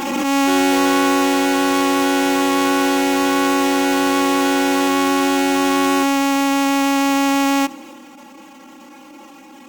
Transistor Organ Violin - C#4
Sample of an old combo organ set to its "Violin" setting.
Recorded with a DI-Box and a RME Babyface using Cubase.
Have fun!
70s, analog, analogue, combo-organ, electric-organ, electronic-organ, raw, sample, string-emulation, strings, transistor-organ, vibrato, vintage